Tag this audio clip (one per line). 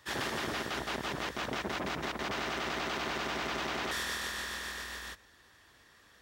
ambeint
circuit-bent
circuits
electro
glitch
noise
slightly-messed-with
static-crush